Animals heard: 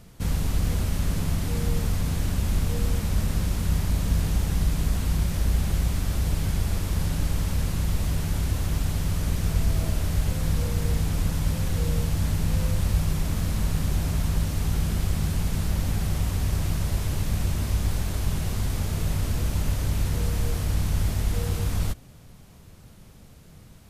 Mourning Dove